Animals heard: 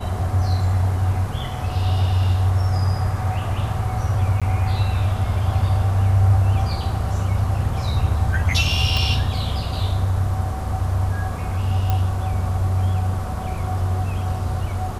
American Robin, Gray Catbird, Red-winged Blackbird